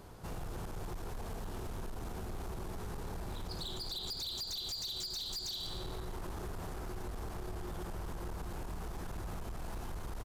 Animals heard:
Ovenbird